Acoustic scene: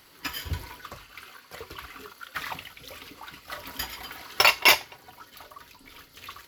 kitchen